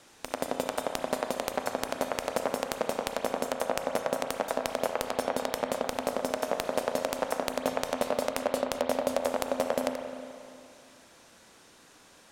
Boolean Acid Hats
Electronic hi-hats percussionloop
electronic, high-hats-loop, percussion